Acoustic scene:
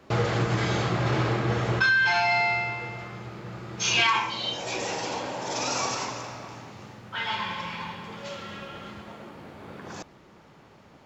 elevator